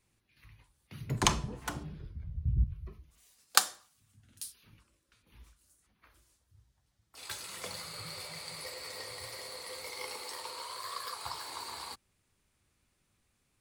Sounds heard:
door open close, footsteps, light switch, running water